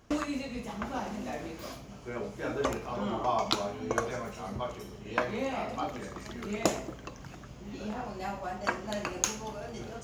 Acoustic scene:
crowded indoor